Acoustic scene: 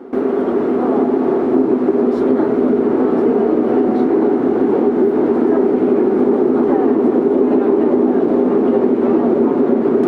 subway